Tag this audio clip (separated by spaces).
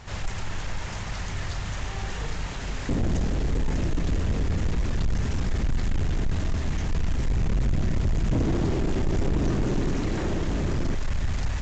rain rainstorm storm thunderstorm